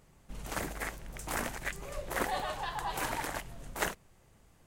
SonicSnaps HD Heidi&Hetty Leaves
This is a sonic snap of leaves crunching recorded by Heidi and Hetty at Humphry Davy School Penzance
cityrings, heidi, hetty, humphry-davy, leaves, snap, sonic, UK